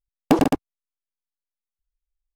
nep trommel
minimal, percussion